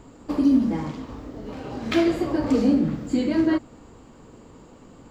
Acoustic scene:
cafe